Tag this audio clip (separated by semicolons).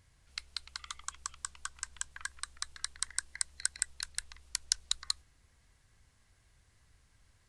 knife; manipulation; MTC500-M002-s14; pitch; utility